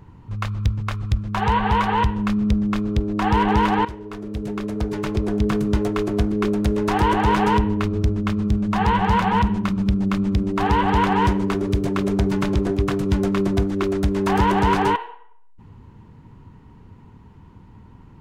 finger song
song based on sampled sirens and rhythm samples. As heard on 'Finger Broadway'
freaky, strange, weird